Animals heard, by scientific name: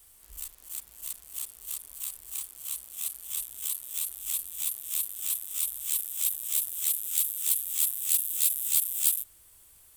Gomphocerus sibiricus